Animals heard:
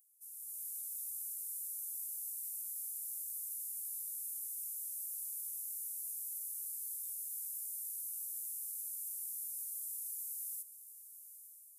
Red-eyed Vireo